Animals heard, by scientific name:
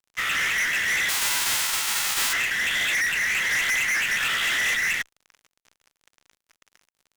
Boana bischoffi, Leptodactylus latrans, Scinax perereca, Sphaenorhynchus surdus